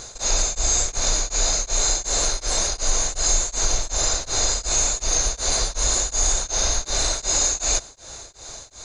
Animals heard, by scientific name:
Leptodactylus notoaktites